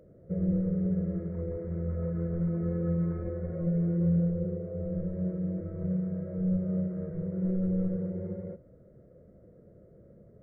I made this ambient in audacity
dark, ambience, smooth